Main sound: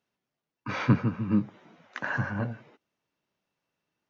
laughter